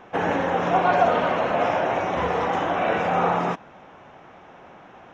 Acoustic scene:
crowded indoor